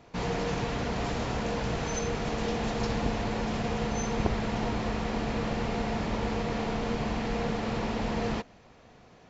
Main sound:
fan